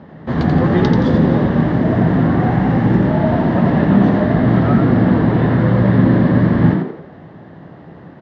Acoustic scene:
subway